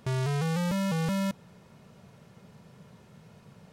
Used in my game "Spastic Polar Bear Anime Revenge"
Was synthesized in Audacity.
8bit, arcade